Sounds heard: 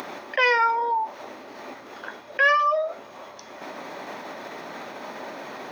cat, domestic animals and pets, animal